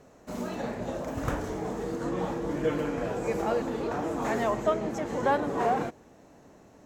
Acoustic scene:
crowded indoor